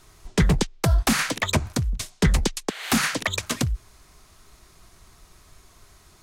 Hiphop/beats made with flstudio12/reaktor/omnisphere2
130bpm, trip